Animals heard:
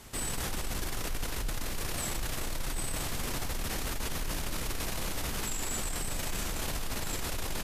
Golden-crowned Kinglet